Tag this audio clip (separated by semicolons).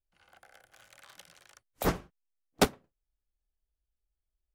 Arrow; Bow; Impact